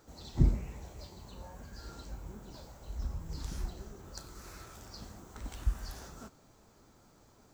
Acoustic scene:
park